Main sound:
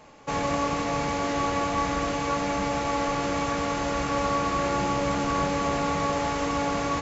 fan